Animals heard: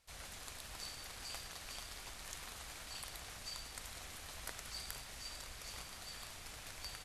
American Robin